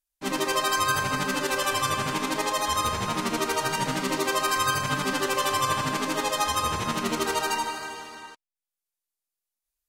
A synth loop arpeggio in 3/4.
arpeggio, beautiful, bright, synth, tremelo